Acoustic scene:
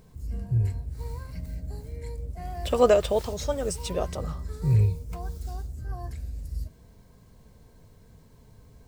car